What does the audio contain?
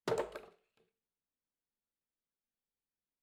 Breaking wooden table
break, design, effect, game, garbage, rubbish, sfx, sound, sounddesign, sticks, table, wood